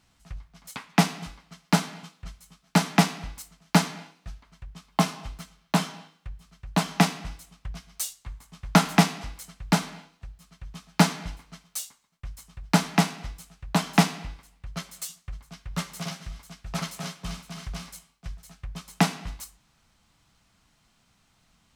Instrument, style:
drum kit, latin